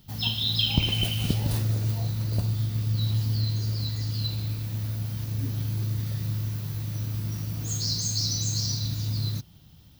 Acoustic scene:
park